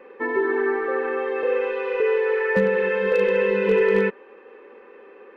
Kids Setting
Hey, Haggled a pawn shop owner into selling me an Alesis Micron for 125$ hehe, I have some sex appeal baby. *blush*
These some IDM samples I pulled off of it by playing with the synth setting, They have went through no mastering and are rather large files, So or that I am sorry, Thanks!
soundscape, canada, idm, ambient, sfx, alesis